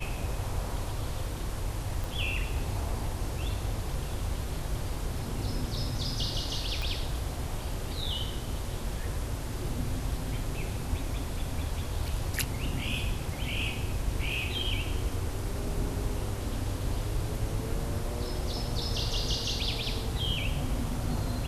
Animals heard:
Great Crested Flycatcher, Northern Waterthrush, Yellow-throated Vireo